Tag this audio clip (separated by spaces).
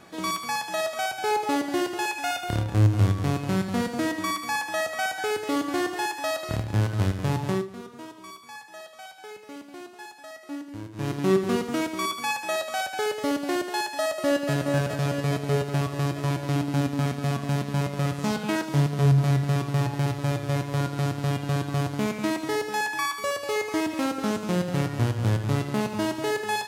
ambient Blofeld drone eerie evolving experimental pad soundscape space wave waves